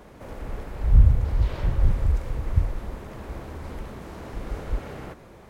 Cannock Soundscape. Recorded on 23/05/2020 at 6pm.
ambient, cannocksoundscape, ambience, cannock, ambiance, atmosphere, soundscape, background